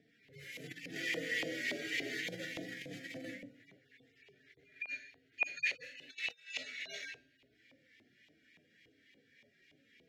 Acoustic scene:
kitchen